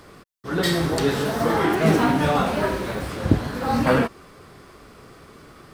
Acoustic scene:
crowded indoor